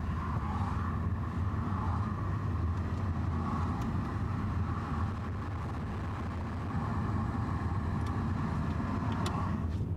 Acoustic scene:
car